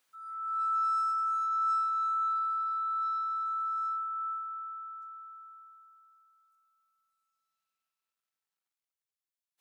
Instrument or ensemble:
vibraphone